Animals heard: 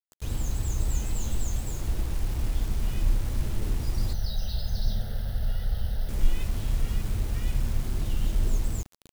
Black-and-white Warbler, Canada Warbler, Red-breasted Nuthatch, Red-eyed Vireo